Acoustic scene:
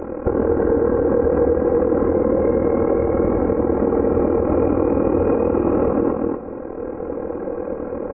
subway